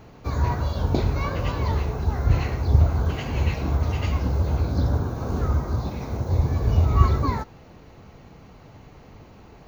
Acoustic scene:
park